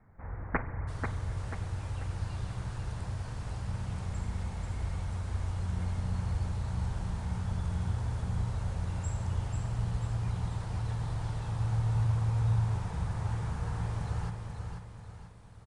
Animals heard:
Black-capped Chickadee, Ovenbird